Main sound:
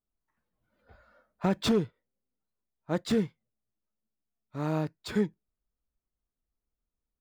sneeze